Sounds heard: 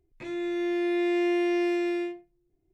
bowed string instrument, musical instrument, music